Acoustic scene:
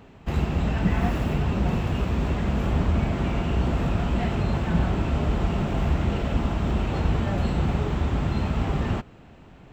subway